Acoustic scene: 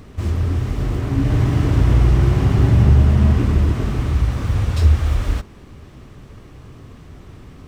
bus